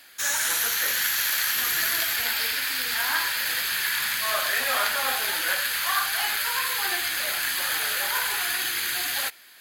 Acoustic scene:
restaurant